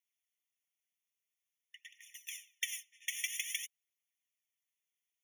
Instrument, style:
drum kit, funk